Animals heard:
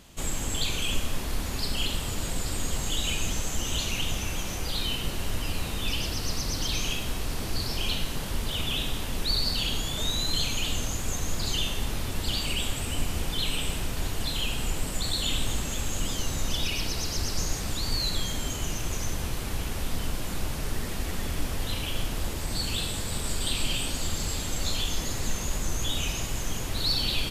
Black-and-white Warbler, Black-throated Blue Warbler, Eastern Wood pewee, Ovenbird, Red-eyed Vireo